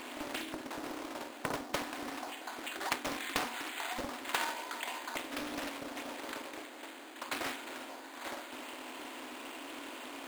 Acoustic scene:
kitchen